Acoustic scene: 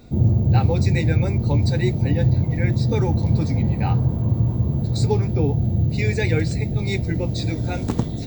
car